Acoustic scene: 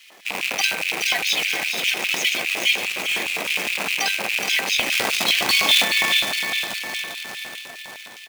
car